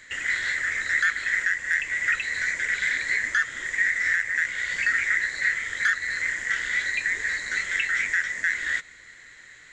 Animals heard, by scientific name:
Boana bischoffi, Boana leptolineata, Scinax perereca